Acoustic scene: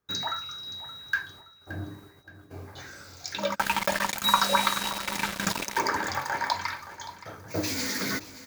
restroom